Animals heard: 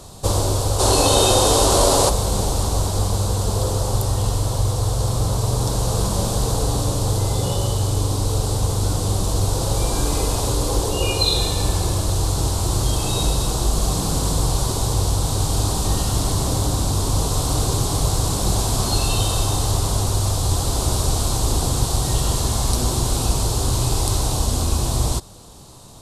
Wood Thrush